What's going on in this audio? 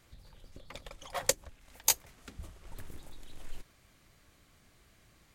1976 Volkswagen Cloth Top Open and Close
Vintage 1976 cloth top VW Bug.
I searched the database for this sound with no luck.
Luckily I had some friends that could help me out.
2 people (my Friends Terese and JB) opened and closed the cloth top while I sat in the passenger side recording.